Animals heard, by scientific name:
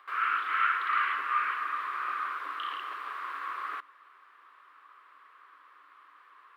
Leptophyes punctatissima